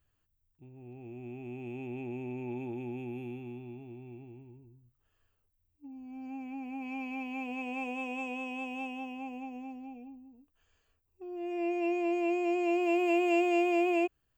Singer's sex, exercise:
male, long tones